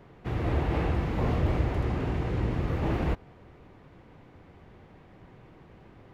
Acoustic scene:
subway